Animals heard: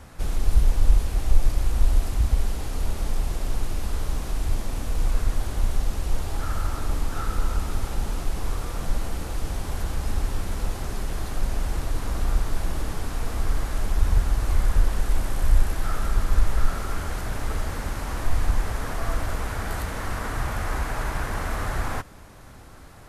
American Crow